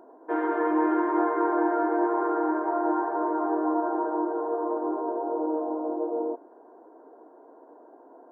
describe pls
More blurred atmospheric sounds from female vocal recordings.
choir, vocal, atmospheric, ambience, ambiance, synthetic-atmospheres, floating, emotion, ethereal